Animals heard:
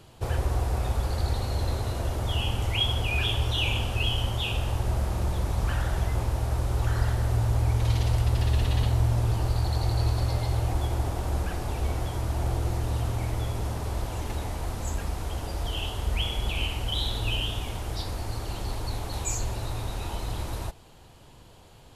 American Robin, Red-bellied Woodpecker, Red-winged Blackbird, Scarlet Tanager, unidentified bird